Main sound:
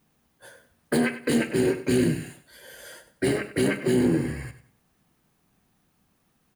throat clearing